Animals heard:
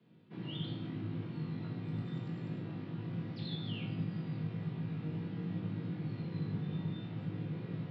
Black-capped Chickadee, Black-throated Green Warbler, Blue-headed Vireo